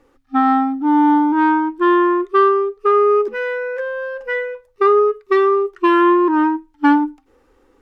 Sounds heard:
wind instrument and woodwind instrument, musical instrument, music